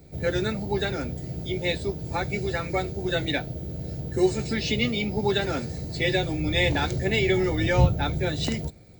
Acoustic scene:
car